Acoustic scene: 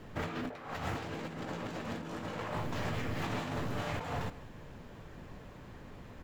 restroom